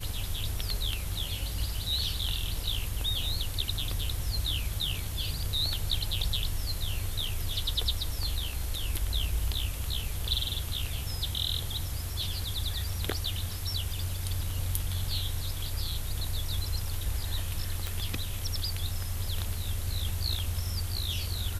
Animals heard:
Eurasian Skylark